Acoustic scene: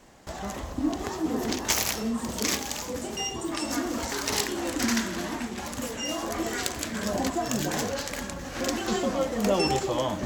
crowded indoor